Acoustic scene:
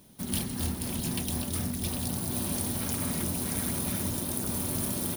kitchen